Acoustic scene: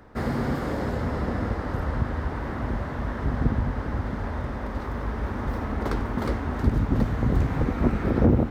street